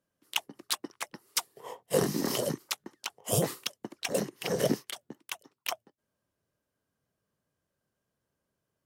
swallow gobble up
a man gobbling up food
chew, eat, eating, food, gobble, gulp, male, meal, person, swallow, up